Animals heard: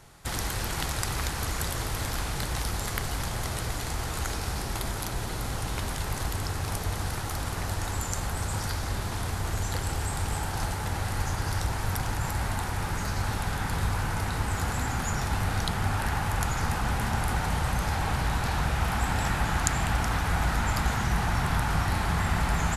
Black-capped Chickadee